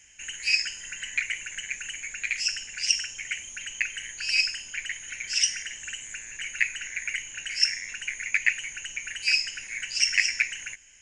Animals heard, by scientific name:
Dendropsophus minutus, Leptodactylus podicipinus, Pithecopus azureus